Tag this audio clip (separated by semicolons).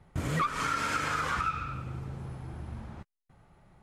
screech; squeal; tire